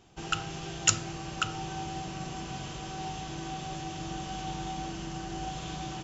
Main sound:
valve